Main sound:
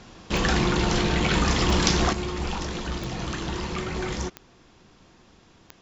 pump